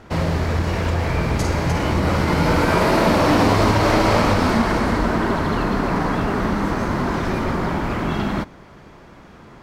urban neighbourhood
recorded in germany, magdeburg out of a window on the third floor at afternoon.
some people talking, birds are tweeting and a bus is driving by.
atmosphere, bus, car, cars, neighbourhood, people, talking, tweet, urban